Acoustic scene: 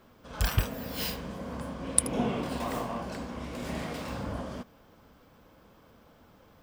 restaurant